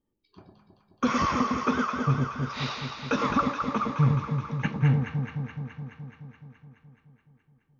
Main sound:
cough